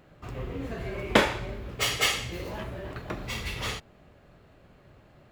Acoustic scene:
restaurant